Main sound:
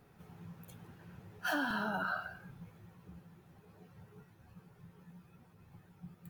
sigh